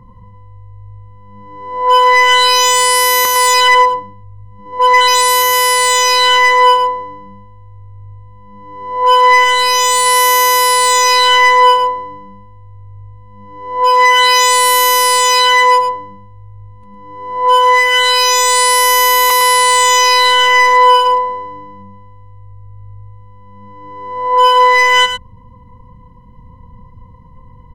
Sweep Tone
Sounds a bit like your radio...
Made using Audacity, the tone was given various effects to make it was it is now.
Somewhat not the best, but it's something I created in 5 minutes. So it shows what little, or much you can do... You decide.